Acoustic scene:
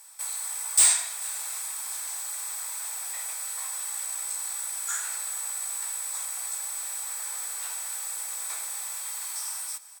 elevator